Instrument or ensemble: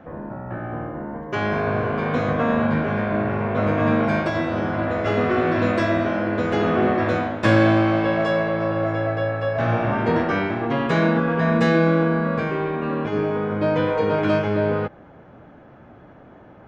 solo piano